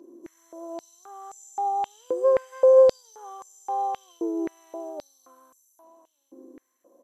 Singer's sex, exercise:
female, arpeggios